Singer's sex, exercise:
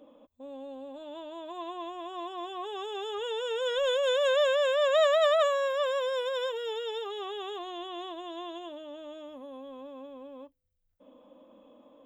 female, scales